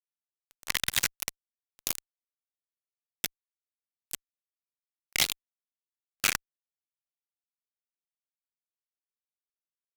Just a broken celery. Please write in the comments where you used this sound. Thanks!